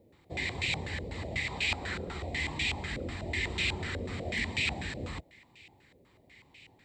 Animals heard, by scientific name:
Tamasa tristigma